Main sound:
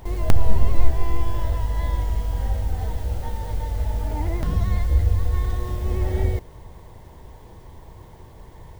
mosquito